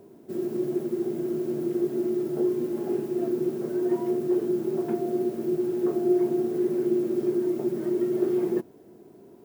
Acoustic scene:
subway